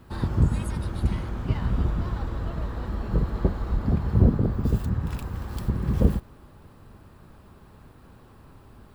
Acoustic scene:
car